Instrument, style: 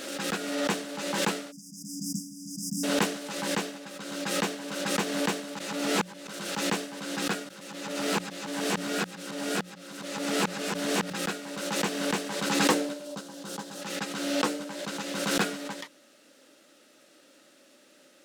drum kit, rock